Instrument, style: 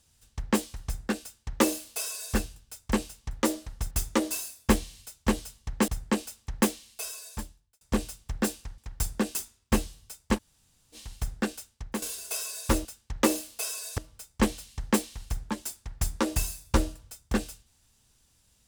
drum kit, neworleans